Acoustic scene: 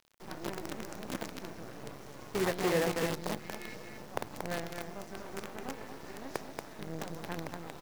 crowded indoor